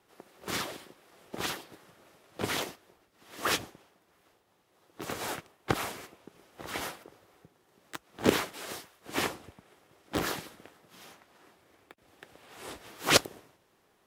fabric movement fast (polyester)
fabric/clothes movement (Foley)- fast gestures wearing a polyester raincoat.
M179-> ULN-2.
polyester, clothes, fast, raincoat, movement, violent, Foley, fabric